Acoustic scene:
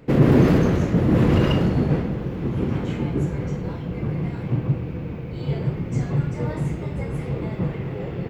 subway